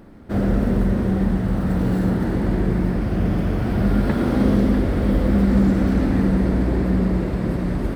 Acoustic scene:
street